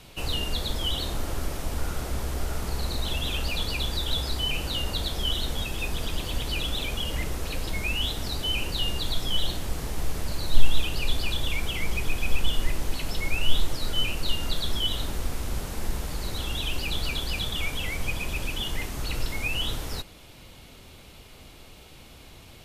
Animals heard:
American Crow, Purple Finch